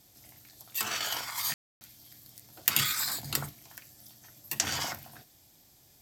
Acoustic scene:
kitchen